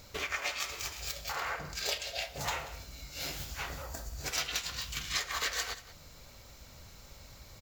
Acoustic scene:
restroom